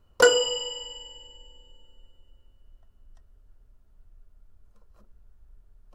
Toy records#17-B3-01
Complete Toy Piano samples. File name gives info: Toy records#02(<-number for filing)-C3(<-place on notes)-01(<-velocity 1-3...sometimes 4).
toy, piano, toypiano, sample, instrument, toys, samples